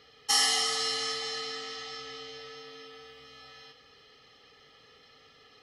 RC13inZZ-Bw~v06
A 1-shot sample taken of a 13-inch diameter Zildjian Z.Custom Bottom Hi-Hat cymbal, recorded with an MXL 603 close-mic and two Peavey electret condenser microphones in an XY pair. This cymbal makes a good ride cymbal for pitched-up drum and bass music. The files are all 200,000 samples in length, and crossfade-looped with the loop range [150,000...199,999]. Just enable looping, set the sample player's sustain parameter to 0% and use the decay and/or release parameter to fade the cymbal out to taste.
Notes for samples in this pack:
Playing style:
Bl = Bell Strike
Bw = Bow Strike
Ed = Edge Strike
1-shot, cymbal, multisample, velocity